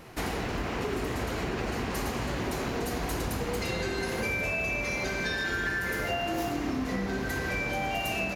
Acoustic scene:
subway station